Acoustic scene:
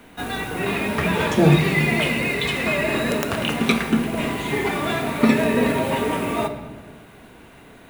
restaurant